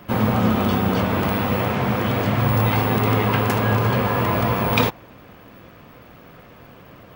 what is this
Century Square, Shanghai at Night
Field recording of late night music from bars in Century Square, Shanghai. Recorded on a Cannon D550.
music, urban, horn, taxi, city, traffic, field-recording, party, china